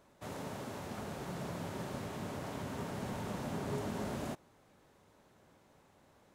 A stereo recording of wind blowing on a tree and aluminium tubular scaffolding. Rode NT4 in blimp> Fel battery Pre-amp > Zoom H2 line-in.